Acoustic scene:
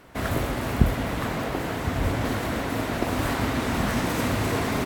subway station